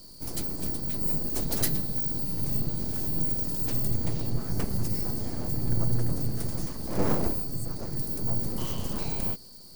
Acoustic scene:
bus